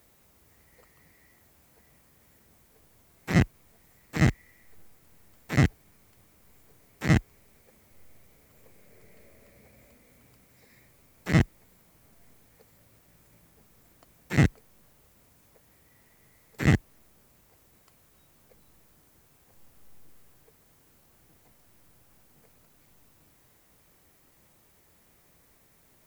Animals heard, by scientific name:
Poecilimon luschani